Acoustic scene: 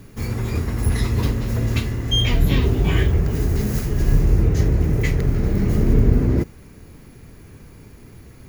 bus